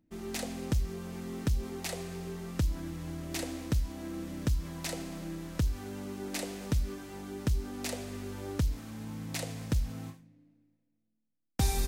Beat Background Music Loop
Genre: Game, Beat
This one is my classic composition, combination of game adventure and beat genre.
background, loop, game